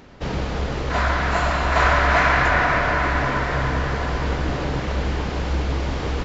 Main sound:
fan